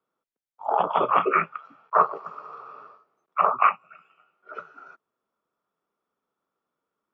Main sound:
sniff